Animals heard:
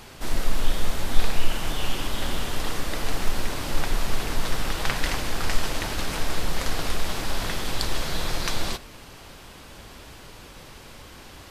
Ovenbird, Scarlet Tanager